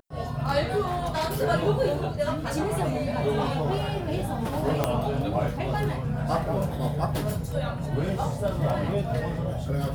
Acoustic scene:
restaurant